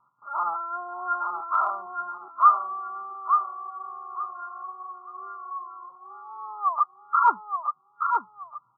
I was making a short film and needed a specific sound effect, so I recorded myself trying to push something that's too heavy. It also can be used for someone who's trying to open something shut tight. I also added a scream because the character on my short fell after trying to pull, so you can use that too if you want :)
force, grunt, grunts, pull, pulled, pulling, push, pushing, struggle, struggling